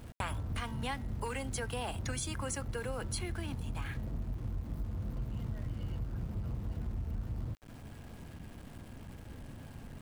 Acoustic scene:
car